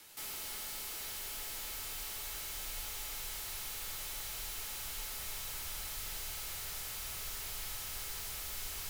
chaotic resonances that soon falls into more and more chaotic behavior.
quite a smooth chaotic noise sound.
made from 2 sine oscillator frequency modulating each other and some variable controls.
programmed in ChucK programming language.
sine, programming, sci-fi, chuck, chaos